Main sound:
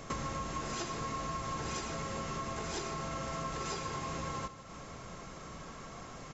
slide rail